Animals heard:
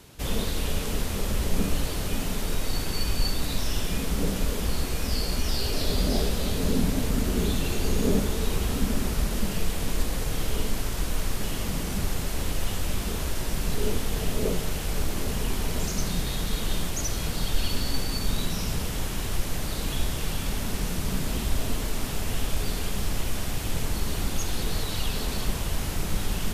Black-capped Chickadee, Black-throated Green Warbler, Eastern Wood pewee, Louisiana Waterthrush, Red-eyed Vireo